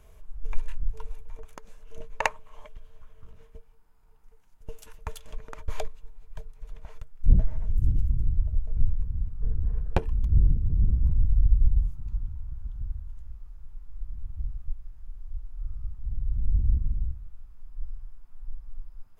Midnight highway recorded on a Tascam digital recorder. Few cars drive by including cars, trucks, and one high performance vehicle. Also captures a dark feel and how this lonely highway still holds character.